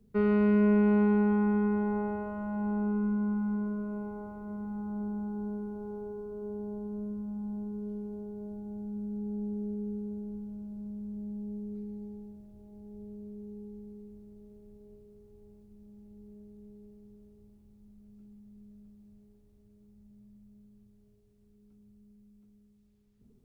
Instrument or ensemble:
grand piano